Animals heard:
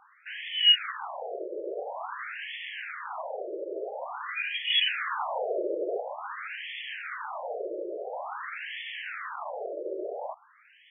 Hermit Thrush